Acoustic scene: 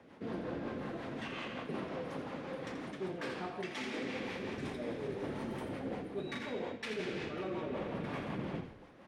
subway station